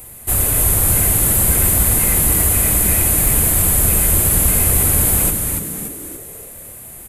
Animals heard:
White-breasted Nuthatch